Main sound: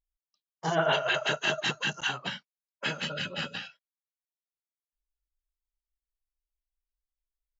throat clearing